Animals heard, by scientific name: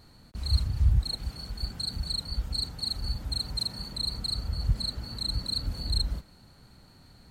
Gryllus campestris